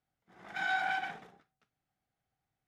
Chair-Dining Chair-Wooden-Dragged-04
This is the sound of an old wooden dining room chair being dragged along a concrete floor. It could make for a good base as a monster roar.
Chair, Concrete, Drag, Dragged, Pull, Pulled, Roar, Wooden